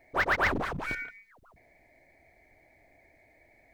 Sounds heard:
scratching (performance technique), musical instrument, music